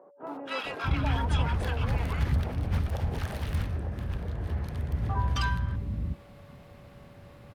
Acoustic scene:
car